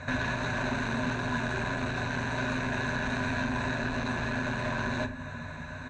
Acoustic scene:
elevator